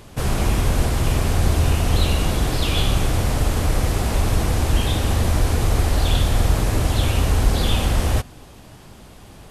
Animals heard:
Red-eyed Vireo